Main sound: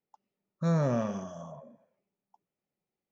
sigh